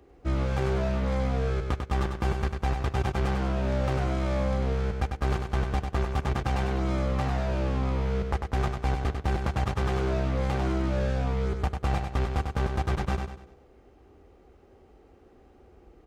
Bass loops for LuSH-101
J-Lee, beat, EDM, percussion, snare, tight, oneshot, compressed, sample, drum, kick, bassdrum, drums, Dance, 4x4-Records, hit